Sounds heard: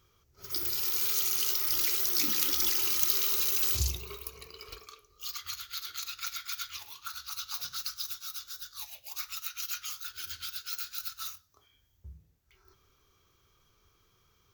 running water